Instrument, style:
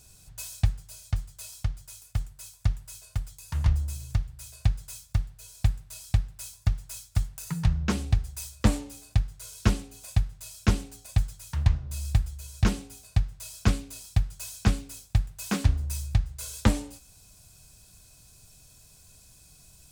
drum kit, dance